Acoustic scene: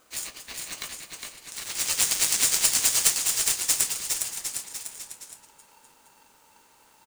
restroom